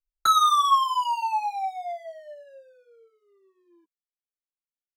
A falling or dropping sound.
bleep, fall, drop, bloop